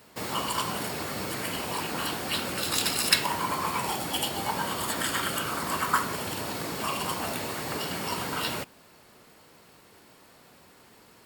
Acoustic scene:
restroom